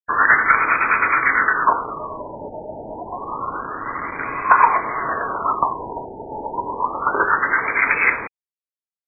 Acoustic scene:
restroom